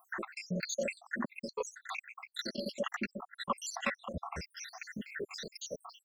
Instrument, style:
drum kit, funk